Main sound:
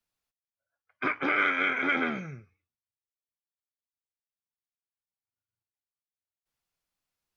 throat clearing